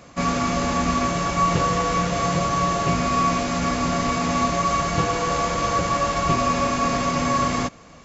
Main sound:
slide rail